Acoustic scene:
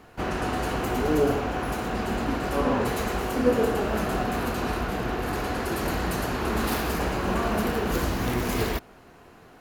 subway station